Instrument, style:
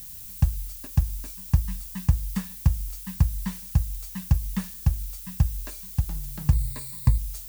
drum kit, afrocuban